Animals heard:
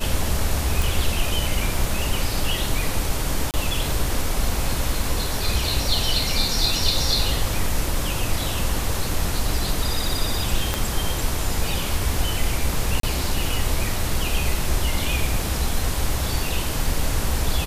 American Robin, Ovenbird, Red-eyed Vireo, Song Sparrow